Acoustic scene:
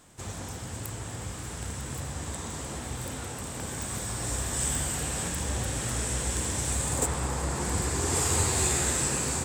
street